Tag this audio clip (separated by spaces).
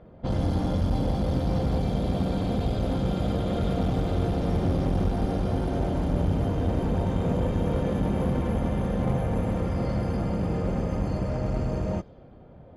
pad dreamy drone soundscape ambient multisample evolving artificial smooth divine